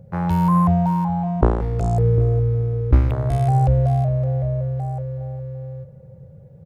Sine Melody #2
Simple melody made with VSTi. cheers :)
80bpm, delay, sinewave, soft, synth, synthesizer